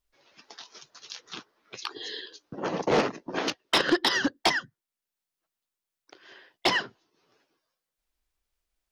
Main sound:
cough